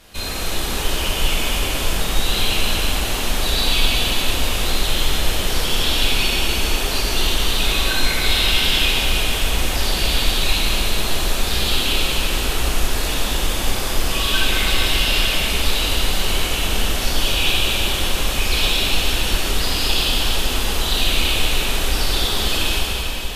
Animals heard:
Black-throated Green Warbler, Eastern Wood pewee, Red-eyed Vireo, Red-winged Blackbird